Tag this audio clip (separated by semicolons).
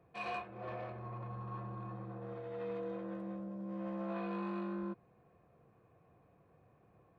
creak; moan; iron; gate; hinges; groan